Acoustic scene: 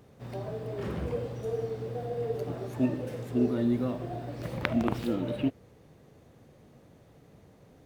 restaurant